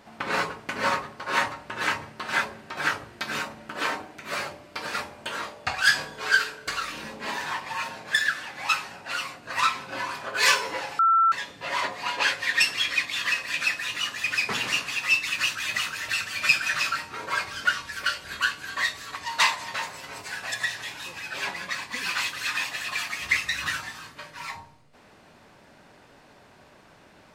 Filing Hand Aluminium 8mm thk 1
Hand filing 8mm thick aluminium panel
metal, Metallic, Factory, field-recording